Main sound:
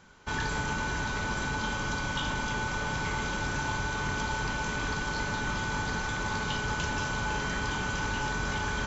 pump